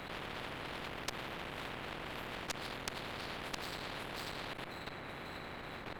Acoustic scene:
elevator